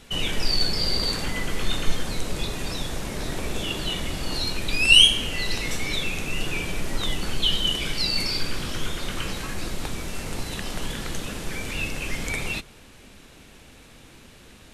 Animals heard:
Apapane, Iiwi, Red-billed Leiothrix